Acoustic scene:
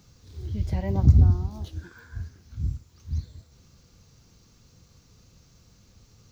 park